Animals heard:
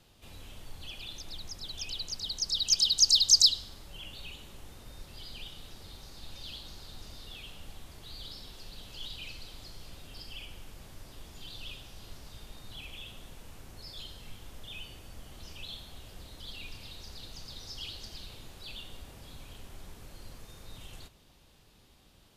Black-capped Chickadee, Ovenbird, Red-eyed Vireo